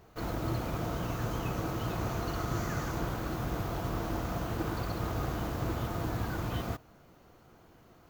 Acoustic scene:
park